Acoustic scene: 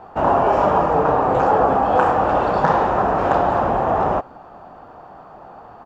crowded indoor